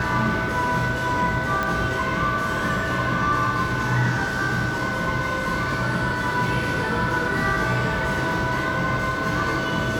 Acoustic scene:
cafe